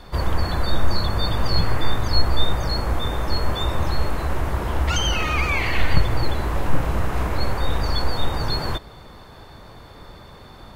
At winter in Odense, Denmark, I placed the field recorder on some branches, pointing towards Odense Å (Odense Stream). The sounds of small birds twittering and singing while seaguls is in for some part. The area is a small urban park by the stream, and some city scape sounds are audible in the background, along with a passing bicycle.